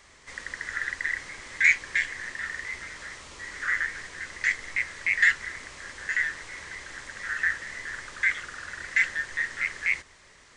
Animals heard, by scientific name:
Boana bischoffi